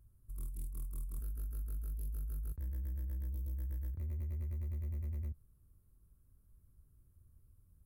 Dirty Bassloop created with Thor.